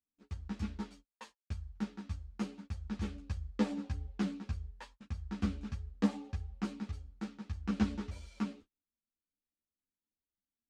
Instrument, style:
drum kit, rock